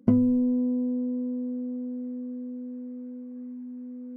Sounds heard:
acoustic guitar, guitar, plucked string instrument, musical instrument, music